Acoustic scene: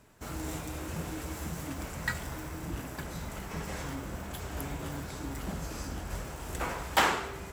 restaurant